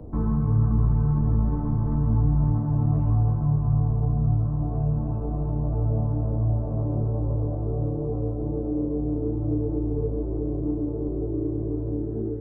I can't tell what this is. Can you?
A drone I did in MetaSynth, has some nice filter sweeps.